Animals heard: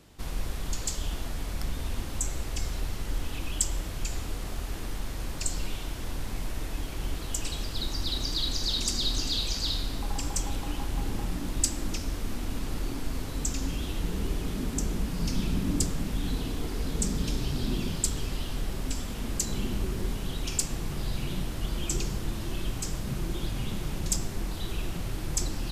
Ovenbird, Red-eyed Vireo, Yellow-bellied Sapsucker